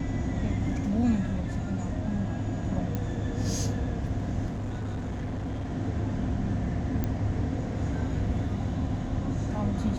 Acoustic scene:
bus